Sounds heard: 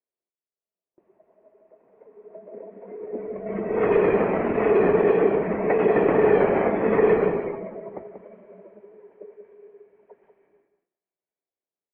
train, rail transport, vehicle